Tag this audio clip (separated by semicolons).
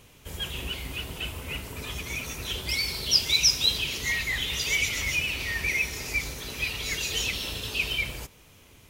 ambience; morning